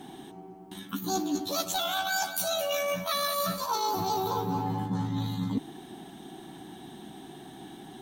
Auto Tune Sample
Here's a sample I made using the FL Studio Pitcher VST plugin. I used the VST in Audacity in combination with AM Pitch Shifter plug in.